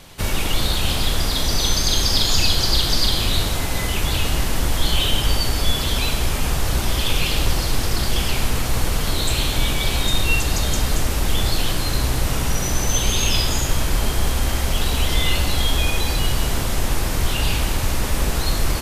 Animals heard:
Black-throated Green Warbler, Eastern Wood pewee, Hermit Thrush, Ovenbird, Red-eyed Vireo